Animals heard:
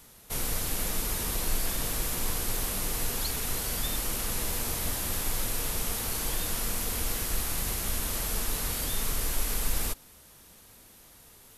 Hawaii Amakihi